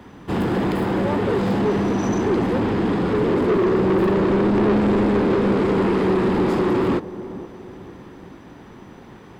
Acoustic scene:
street